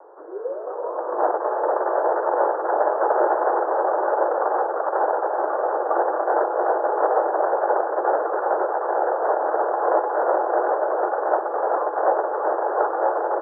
A dual mono recording of a vintage train-wheel lathe starting up, running and stopping, not actually cutting metal. Recorded in a narrow-gauge railway workshop. Rode NTG-2 > Shure FP 24/SD Mix Pre > Sony PCM M10
cogs, gears, heavy-machinery, industrial, machinery, train, wheel-lathe